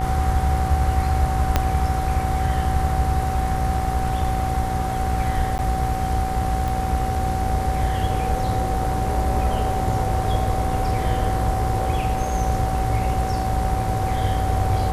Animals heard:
Gray Catbird, Veery